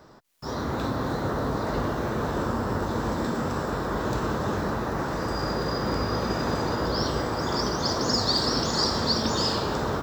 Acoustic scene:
park